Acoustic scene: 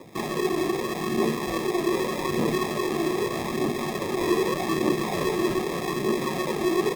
park